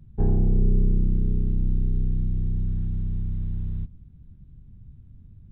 Jarring Bass Sound
A cool and very much slowed down guitar note, recorded not long before my guitar broke (it was old and it cracked). I accidentally made it and I thought it sounded cool I guess
it can be used for a jarring moment or a suspenseful sound or something like that
im sad rn (´。